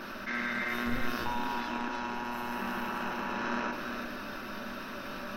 A sound I put together to creep out a coworker using an old phone, an mp3 player and soldering.